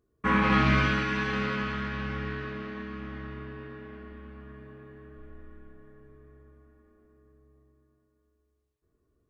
China Gong 01
cymbal cymbals drums one-shot bowed percussion metal drum sample sabian splash ride china crash meinl paiste bell zildjian special hit sound groove beat
crash, zildjian, one-shot, sabian, paiste, percussion, bell, hit, groove, china, cymbals, cymbal, sound, gong, beat, special, drum, sample, ride, drums, metal, bowed, meinl, splash